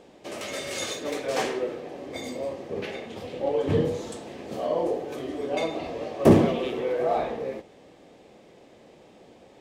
This recording was made at the Lean-To, a small-town bar and grill in Wasco, Oregon. Several people chatter and talk.
Recorded with: Sound Devices 702T, Sanken CS-1e